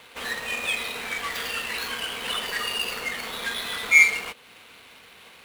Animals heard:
Apapane, Iiwi